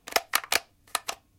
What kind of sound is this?
Whisk Reload 03
Clicking a whisk button to emulate a handgun reload sound.
handgun, whisk, gun, clip, weapon, magazine, reload